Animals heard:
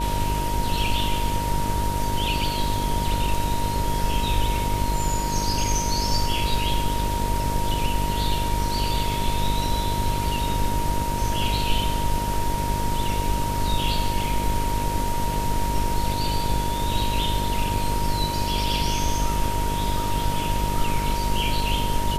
American Crow, Black-throated Blue Warbler, Brown Creeper, Eastern Wood pewee, Red-eyed Vireo, Wood Thrush